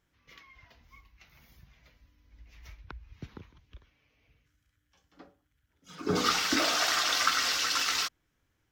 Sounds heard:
toilet flushing